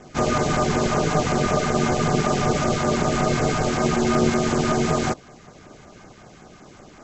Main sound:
fan